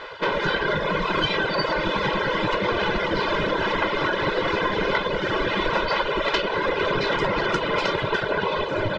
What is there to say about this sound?
mah jong parlor outside
This is another recording from suburban Shanghai, a mahjong parlor at night. Recorded from across the street, one can make out the sounds of players clacking tiles, chatting, a radio tuning in and out and also a motorbike pulling up.